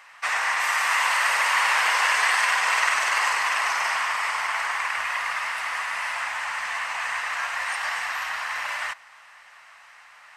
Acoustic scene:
street